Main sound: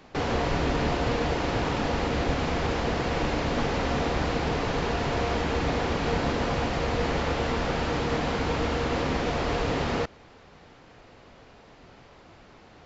fan